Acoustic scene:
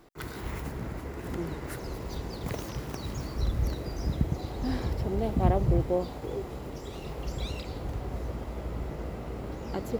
park